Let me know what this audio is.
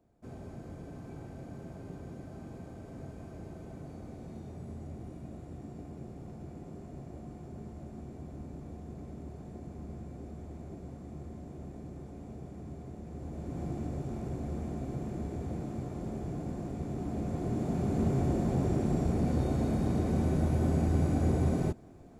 Embraer 175: Approach and Landing
Embraer 175 initial descent, runway approach, landing and taxiing. Engines cut out at 7:20. Plane lands at 7:23.
plane, engines, buzz, wheels, land, anding, impact, descent, approach, taxiing, airliner, airplane, rumble, jet, embraer, taxi